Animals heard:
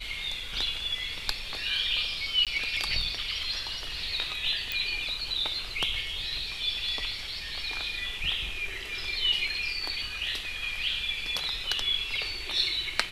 Apapane, Hawaii Akepa, Hawaii Amakihi, Iiwi